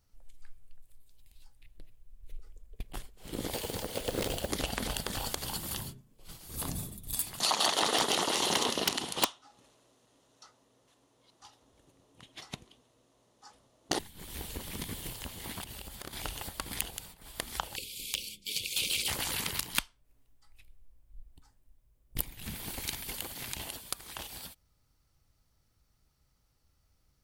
Close-up record tape measure
metal, ruler, measure